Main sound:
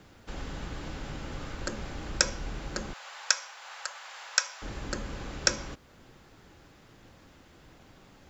valve